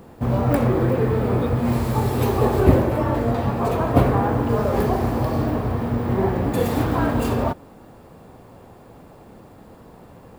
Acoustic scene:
cafe